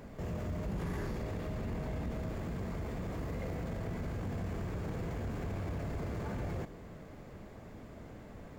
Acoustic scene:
subway